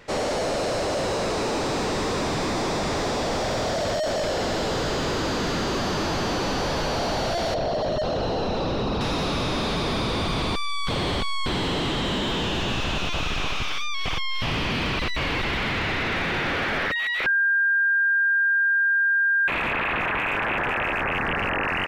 a crazy chaotic screams, the sound is quite warm
made from 2 sine oscillator frequency modulating each other and some variable controls.
programmed in ChucK programming language.